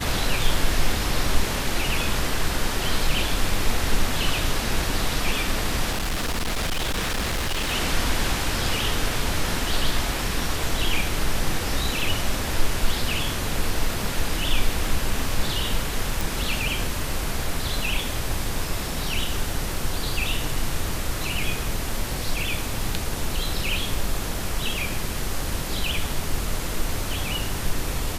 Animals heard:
Red-eyed Vireo